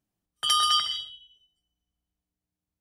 metal pipe 3
Making noise with a 2in galvanized metal pipe - cut to about 2 ft long.
Foley sound effect.
AKG condenser microphone M-Audio Delta AP
effect, foley, pipe, soundeffect